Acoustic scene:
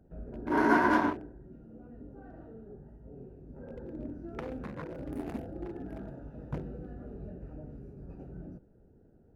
restaurant